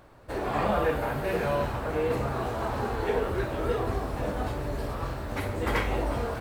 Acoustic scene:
cafe